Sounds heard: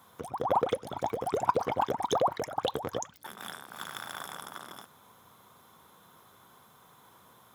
gurgling, water